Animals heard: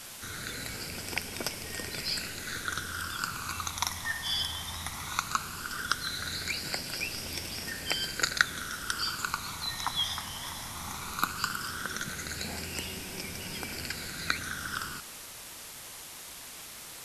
Hawaii Amakihi, Iiwi